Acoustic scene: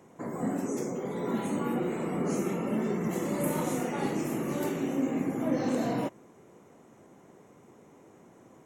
subway station